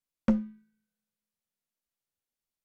This drum is a Kenkeni replica made from an oil drum and fitted with cow hide skins then sampled on Roland SPDSX
drums, percussion